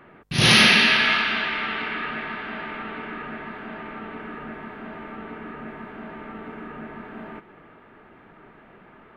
industrial cymbal01
cymbal, industrial